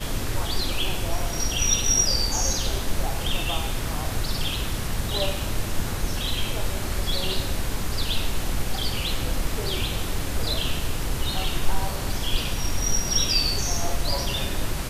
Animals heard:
Black-throated Green Warbler, Red-eyed Vireo